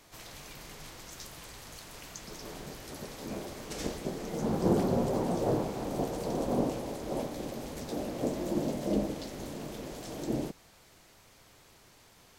rain and thunder 2
Thunderstorm in the countryside near Lyon (France). Recorded with a Zoom H2, edited in Ableton Live 8.
field-recording, nature, rain, storm, thunder, thunderstorm, weather